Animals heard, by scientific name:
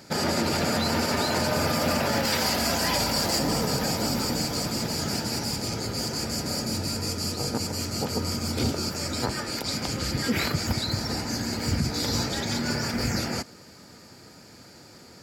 Cicada orni